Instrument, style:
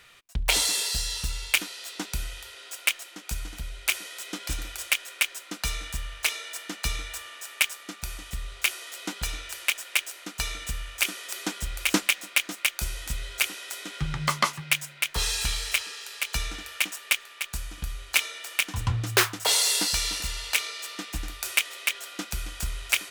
drum kit, latin